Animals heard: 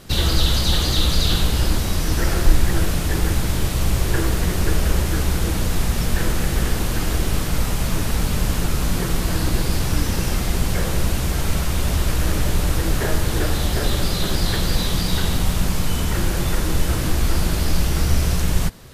Hermit Thrush, Northern Parula, Ovenbird, Red-winged Blackbird